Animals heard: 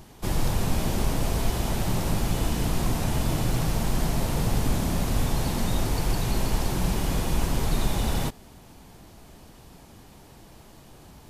Winter Wren